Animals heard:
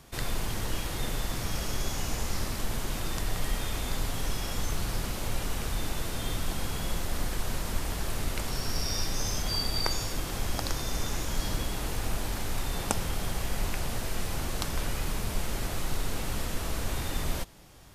Black-capped Chickadee, Black-throated Green Warbler, Brown Creeper, Northern Parula